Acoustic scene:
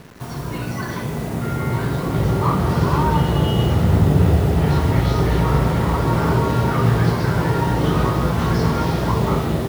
elevator